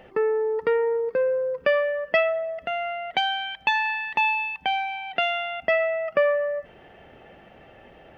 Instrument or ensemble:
electric guitar